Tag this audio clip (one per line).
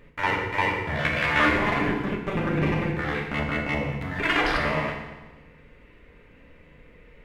electronic
glitch
loop
melody
robot